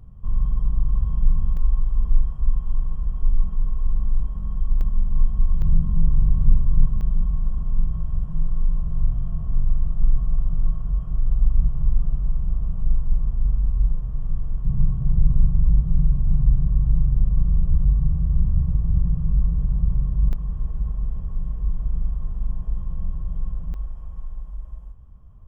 Atmospheric sound for any horror movie or soundtrack.
Atmosphere, Evil, Freaky, Halloween, Horror, Scary, Terror